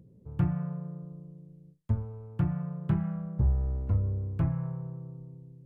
accoustic loop 120bpm
harmless bass chord progression.